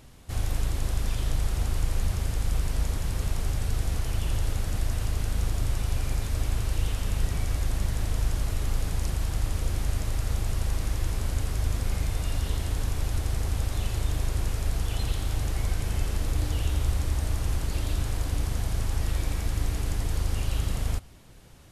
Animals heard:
Red-eyed Vireo